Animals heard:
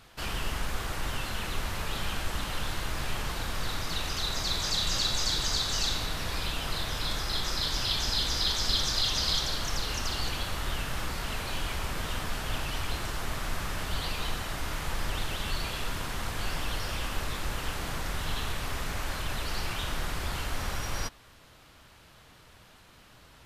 Black-throated Green Warbler, Ovenbird, Red-eyed Vireo